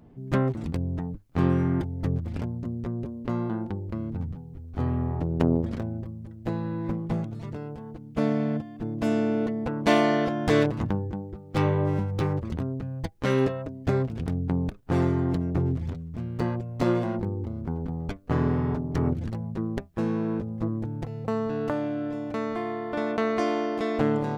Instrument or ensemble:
acoustic guitar